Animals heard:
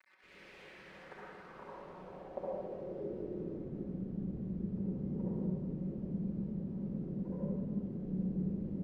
Black-and-white Warbler, Black-throated Green Warbler